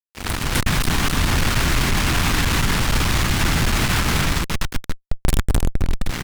Recording of a fridge door opening and closing with humming of the fridge when door is opened.